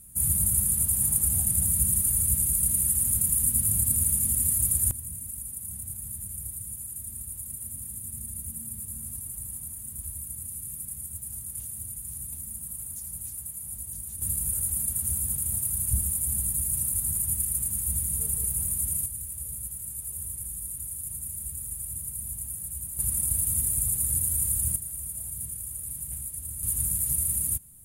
night ambient
village at night
insects, summer